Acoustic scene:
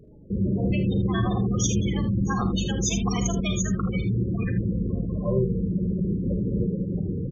car